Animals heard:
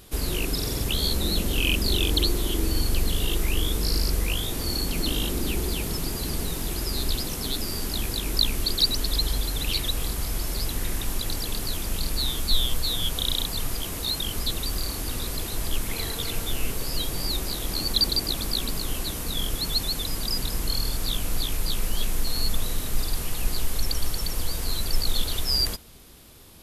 Eurasian Skylark